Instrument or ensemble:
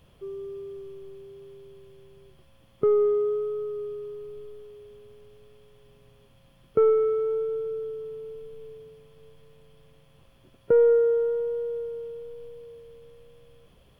electric guitar